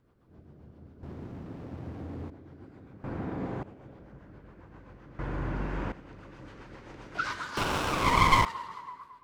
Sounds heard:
car, motor vehicle (road), vehicle